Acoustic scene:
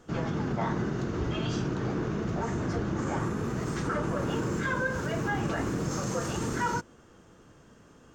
subway